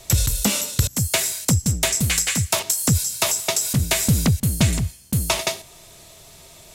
breaked loop !
made with a Roland MC-303 (this is not a factory pattern!)